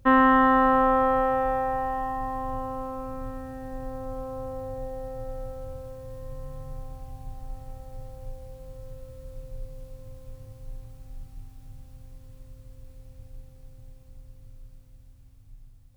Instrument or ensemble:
grand piano